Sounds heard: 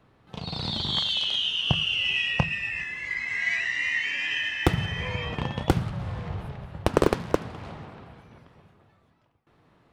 fireworks, explosion